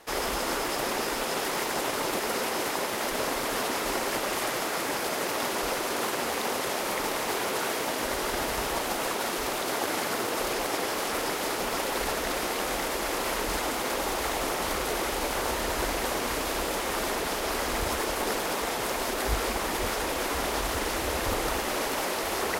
greece naxos water 1
Water in the remaining of the roman aqueduct. Loud.
naxos, aqueduct, water, roman, greece, loud, melanes, fast